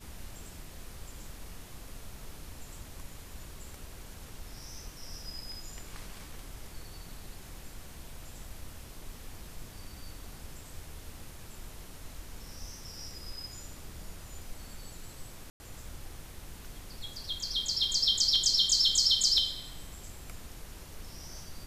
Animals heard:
Black-throated Green Warbler, Golden-crowned Kinglet, Ovenbird